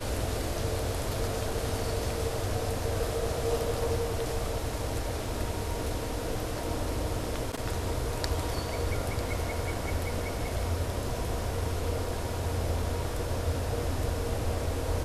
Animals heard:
Northern Cardinal